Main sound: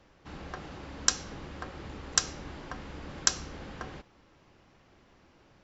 valve